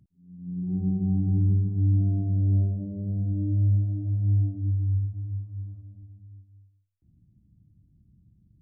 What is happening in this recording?
rnd moan31
ambient organic moan sound
ambience, ambient, atmosphere, dark, horror, moan, organic, outdoor, random